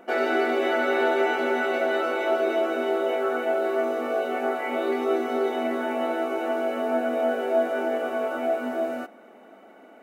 A dulcimer sample ,processed with Audacity and Magix.